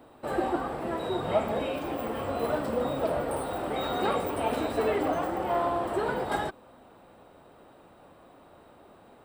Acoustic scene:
subway station